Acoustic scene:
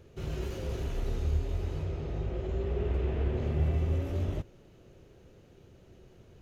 bus